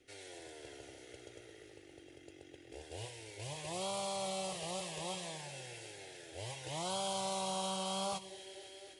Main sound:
chainsaw